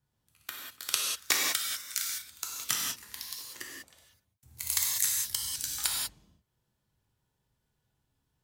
SFX wood crack small
SFX, wood, crack, destroy, burst
break, burst, crack, destroy, SFX, wood